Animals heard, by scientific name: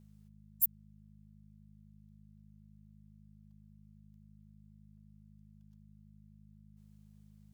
Steropleurus andalusius